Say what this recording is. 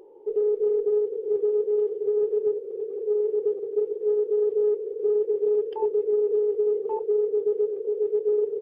OK2BVG QSO
Part of special permitted radio traffic on days of the 100th anniversary of Titanic tragedy. Czech amateur radio station OK2BVG in contact on 502,4 kHz (frequency similar to Titanic MGY station used frequency) with German station sending on 3538 kHz. Received in JN79ND location.